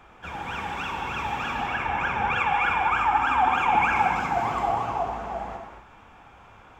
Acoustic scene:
street